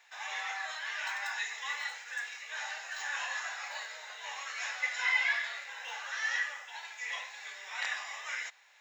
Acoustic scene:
crowded indoor